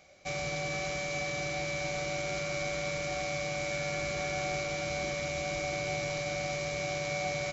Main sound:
pump